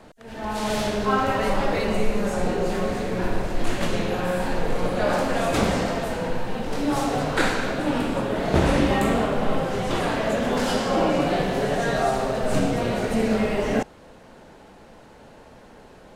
Interior ambience UPF library Poblenou Campus
interior, library, Poblenou, Campus